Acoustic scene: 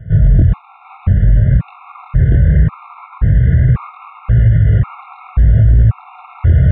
street